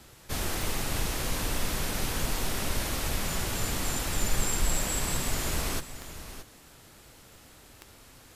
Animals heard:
Golden-crowned Kinglet